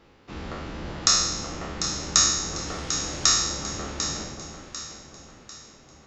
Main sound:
valve